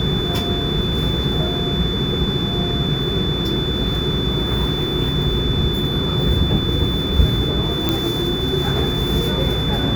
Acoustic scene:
subway